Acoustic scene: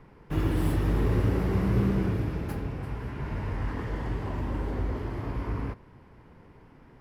street